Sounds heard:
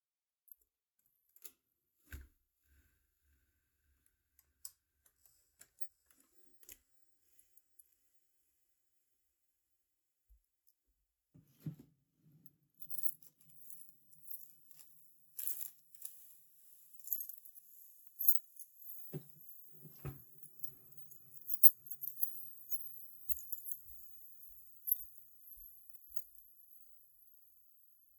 footsteps, keychain, wardrobe drawer open close, window open close